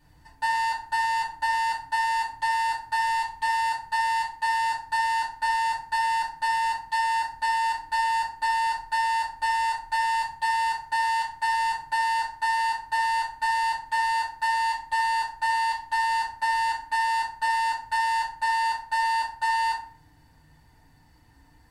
Alarm Clock 1
A recording of my Alarm Clock going off. I used my H4N Zoom Recorder to catch this repetitive, loud, and annoying sound that is sure to wake you up in the morning.
Alarm, Annoying, Clock, Loud, Morning, Repetition, Repetitive, Sharp, Wake, Waking